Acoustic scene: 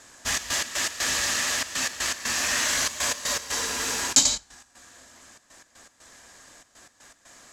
kitchen